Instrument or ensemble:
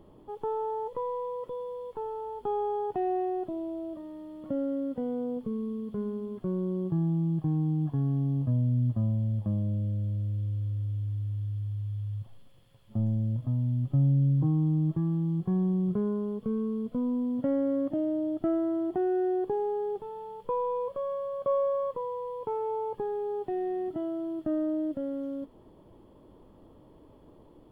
electric guitar